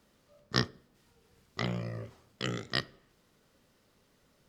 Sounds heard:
livestock and farm animals and working animals, animal